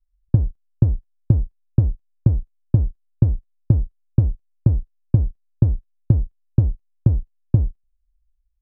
Drum Beat created & programed by me and slightly processed.Created with analog drum synthesizers with Buzz.